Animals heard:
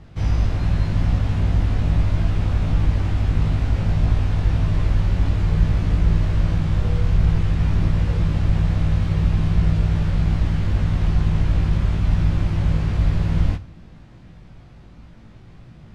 Black-throated Green Warbler, Mourning Dove